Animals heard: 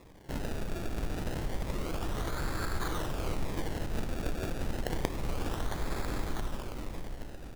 American Crow, Red-winged Blackbird